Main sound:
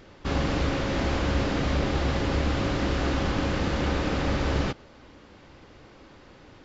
fan